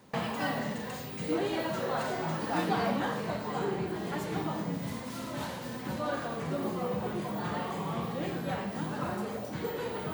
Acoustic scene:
crowded indoor